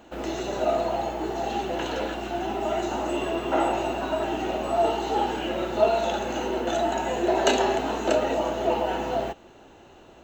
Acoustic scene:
cafe